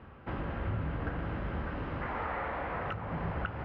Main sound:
valve